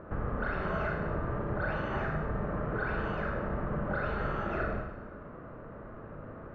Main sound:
slide rail